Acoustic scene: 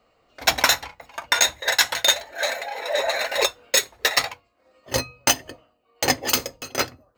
kitchen